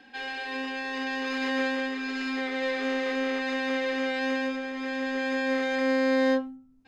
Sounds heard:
bowed string instrument, musical instrument, music